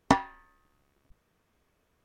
My rim shot on my snare with no snap.